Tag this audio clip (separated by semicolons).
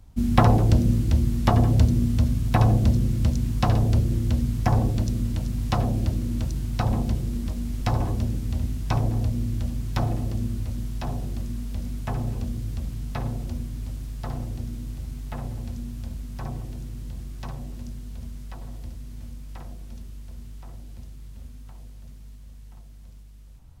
drums; play